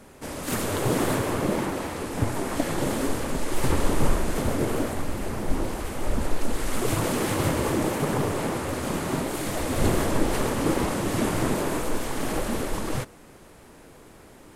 Puget Sound Waves
Recorded w/Tascam DR-40 at Sequalitchew, Puget Sound, Washington state. A windy day was causing some boisterous small waves.